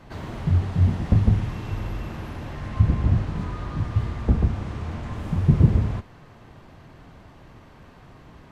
Recording of a place in Barcelona where the cars, passing over a bridge, make a particular heart-like sound. Made with the Zoom H4.
traffic, bridge, city, field-recording